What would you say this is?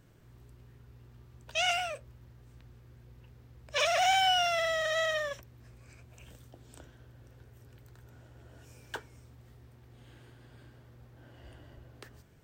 Cat Meowing
My adult cat was really wanting to be in on the recording, and got a little angry that I wouldn't hold him. You also get a brief jingle of his collar bell and loud exhalations of my breathing - I was trying not to laugh at his antics. I was holding my breath very close to the mic.